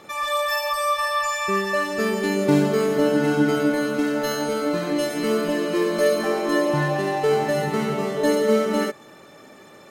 Recorded from the Synthesizer